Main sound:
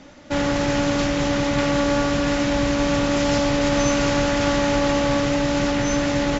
fan